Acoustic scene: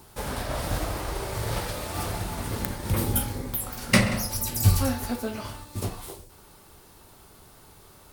elevator